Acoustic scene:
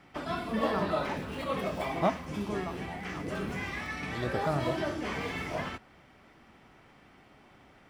restaurant